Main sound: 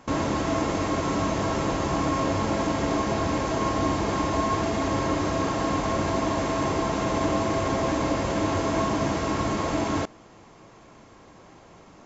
fan